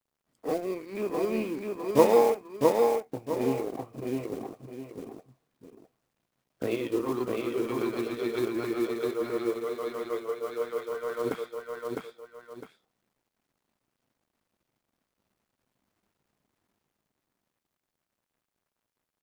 Sound of cowboy being distressed.
Cowboy, desert, south